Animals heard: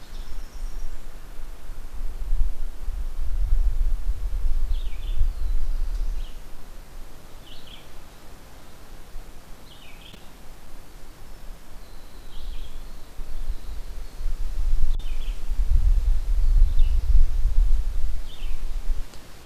Black-throated Blue Warbler, Red-eyed Vireo, Winter Wren